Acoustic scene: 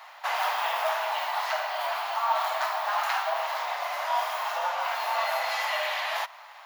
subway station